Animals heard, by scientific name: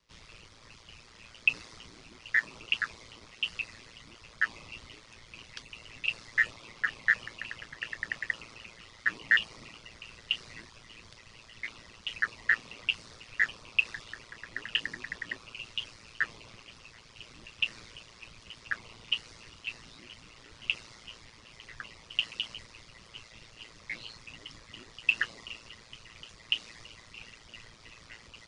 Boana bischoffi, Dendropsophus minutus, Leptodactylus latrans, Sphaenorhynchus surdus